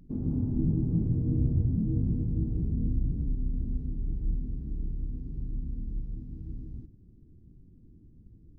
Viral Blue Thunder
Treated Piano Chord
aquatic, atmospheric, piano